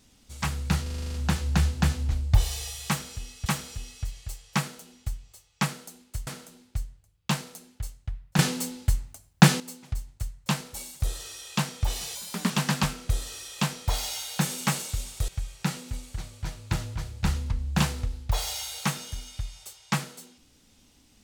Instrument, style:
drum kit, rock